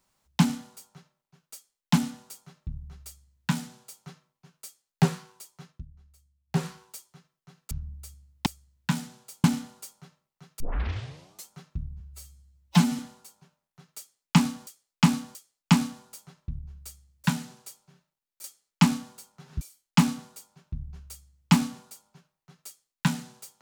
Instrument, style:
drum kit, country